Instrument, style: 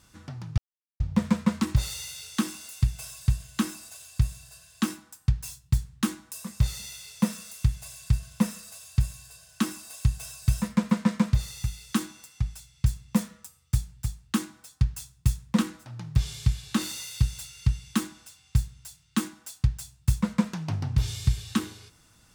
drum kit, rock